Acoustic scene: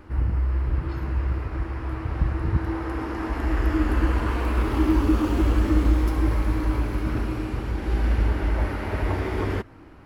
street